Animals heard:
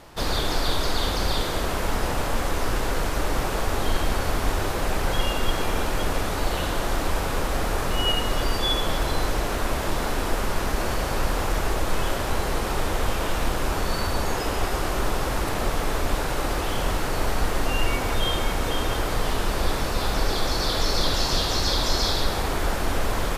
Hermit Thrush, Ovenbird, Red-eyed Vireo